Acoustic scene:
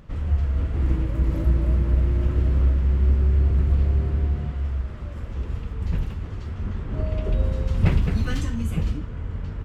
bus